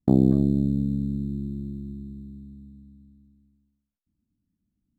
First octave note.
bass, electric, guitar, multisample